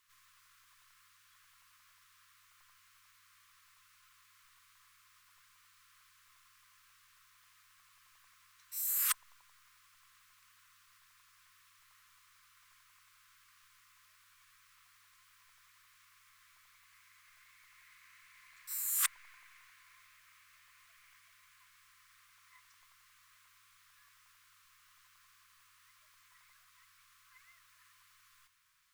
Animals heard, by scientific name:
Poecilimon affinis